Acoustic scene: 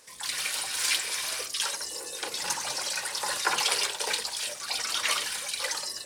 kitchen